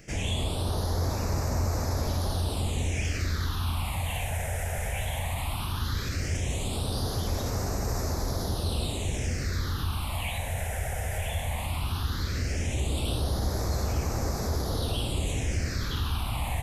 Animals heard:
Red-eyed Vireo